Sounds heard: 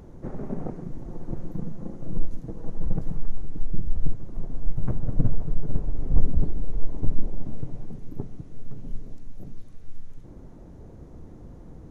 thunder, wind, bird, bird vocalization and bird call and bird song, wild animals, animal, thunderstorm